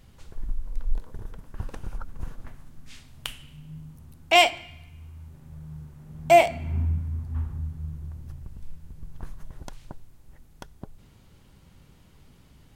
cup-falls-1
A cup falls from the waist down and breaks into the floor, recorded in my classroom with a Zoom.
breaks, ceramic, cup, floor, solid